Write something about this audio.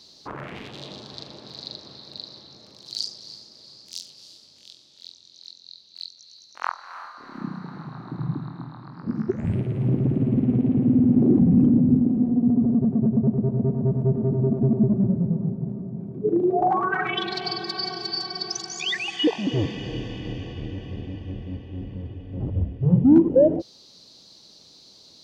ESERBEZE Granular scape 04
This sample is part of the "ESERBEZE Granular scape pack 1" sample pack. 4 minutes of weird granular space ambiance.
reaktor, effect, granular, drone, soundscape, space